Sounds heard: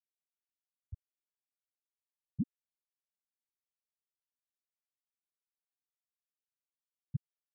tearing